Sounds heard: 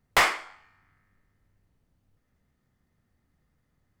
clapping, hands